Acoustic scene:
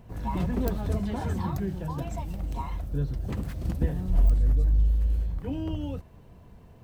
car